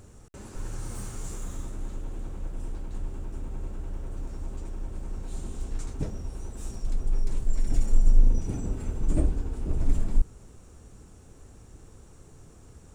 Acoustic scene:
bus